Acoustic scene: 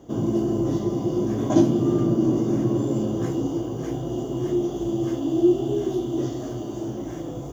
bus